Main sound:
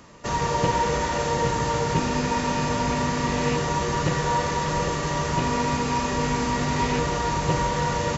slide rail